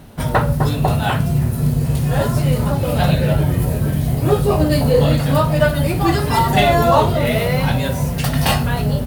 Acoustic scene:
restaurant